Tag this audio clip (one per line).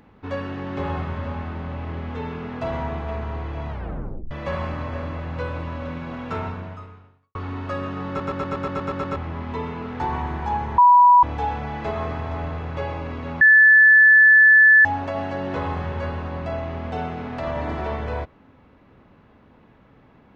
remix
sad